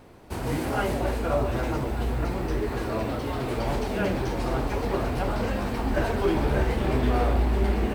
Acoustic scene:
cafe